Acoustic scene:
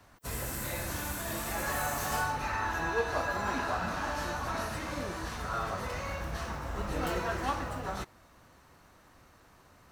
cafe